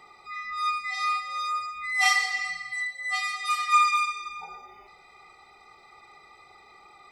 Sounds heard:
squeak